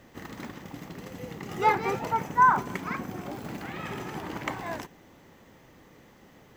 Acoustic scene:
park